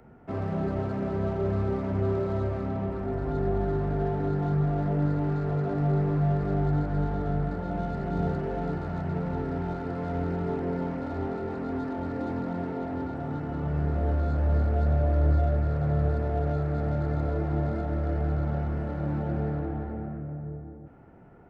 Build and Descend (BBC symphony)
Enjoy. Just a nice orchestra thing.
Made with the LABS BBC symphony pack.
Not a recording of the live orchestra
acoustic, bowing, cinematic, classic, contrabass, double, ensemble, orchestra, orchestral, strings